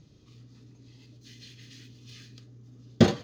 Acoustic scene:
kitchen